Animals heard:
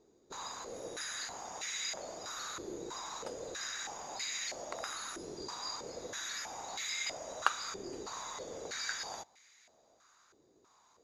Hauxwell's Thrush